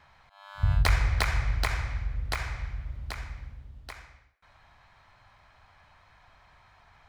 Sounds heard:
clapping, hands